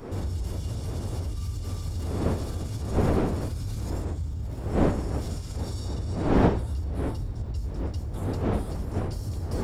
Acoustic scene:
car